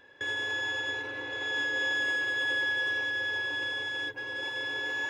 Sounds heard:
bowed string instrument, musical instrument, music